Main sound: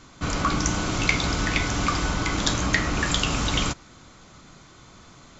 pump